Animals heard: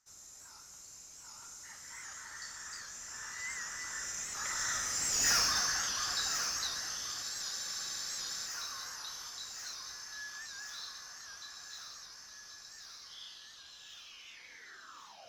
White-flanked Antwren